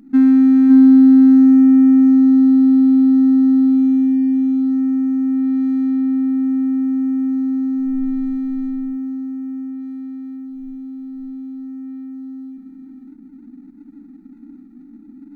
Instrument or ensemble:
hand chimes